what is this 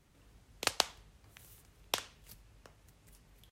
A recording of a person cracks g their fingers. This sound can be used for numerous things such as, rise crispies or a chair making noise.